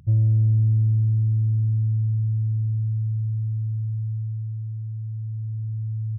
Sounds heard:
bass guitar, guitar, plucked string instrument, musical instrument, music